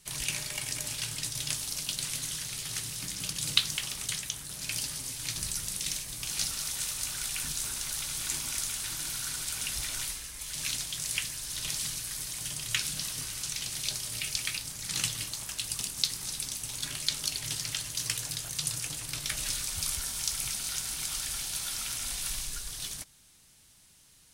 stall shower
A shower... start to finish
SonyMD (MZ-N707)
shower, splash, water